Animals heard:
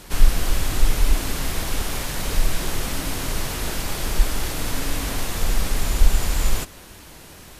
Golden-crowned Kinglet